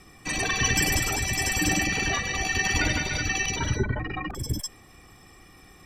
This one is a brain shrinker. It will make both you as pod owner and people near you mad.